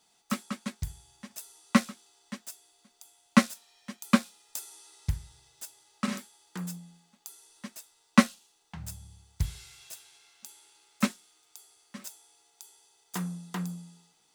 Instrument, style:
drum kit, jazz